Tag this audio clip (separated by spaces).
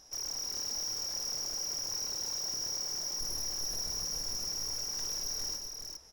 afternoon atmosphere BG brazilian cricket film FX light movie sunny Tascam-HD-P2 wind